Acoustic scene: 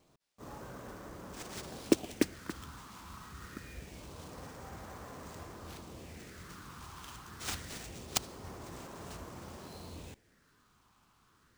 park